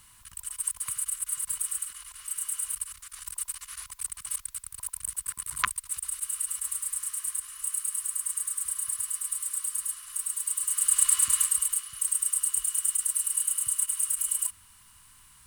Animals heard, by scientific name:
Tettigonia viridissima